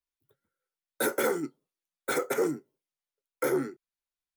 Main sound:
throat clearing